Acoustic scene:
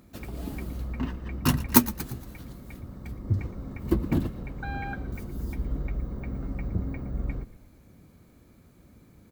car